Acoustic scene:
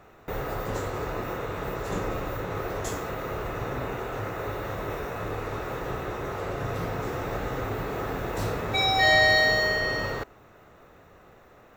elevator